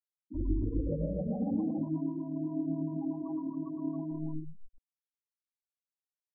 Created with Granulab from a vocal sound. Less pusling added random panning. Lower frequency rising pitch.